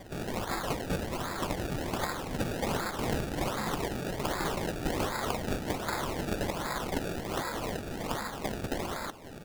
metal-drops
Rain dripping on a flat metal.
End of summer 2017. Vivers Park, Valencia, Spain.
Sony IC Recorder and Audacity by Cristina Dols Colomer.